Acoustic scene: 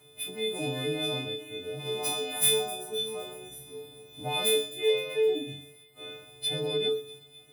crowded indoor